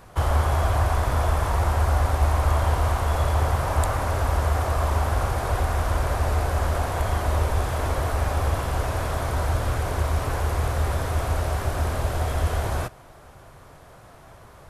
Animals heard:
Blue Jay